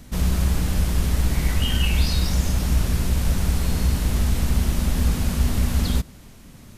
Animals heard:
Black-throated Green Warbler, Blue-headed Vireo, Swainson's Thrush